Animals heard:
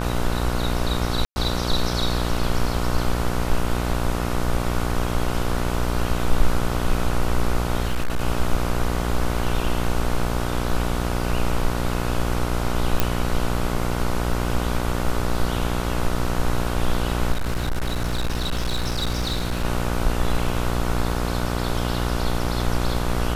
Ovenbird, Red-eyed Vireo